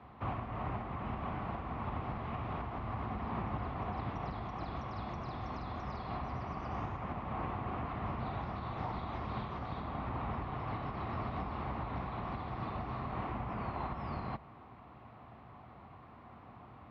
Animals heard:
Black-throated Blue Warbler, Ovenbird